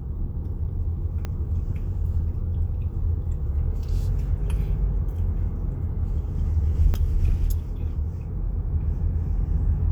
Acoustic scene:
car